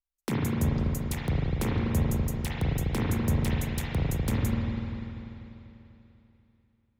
A wheaky drum loop perfect for modern zouk music. Made with FL Studio (90 BPM).